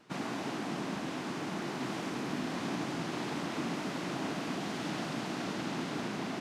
Ano Nuevo Pacific Coast Waves
Crashing waves recorded Ano Nuevo State Park at Franklin Point, California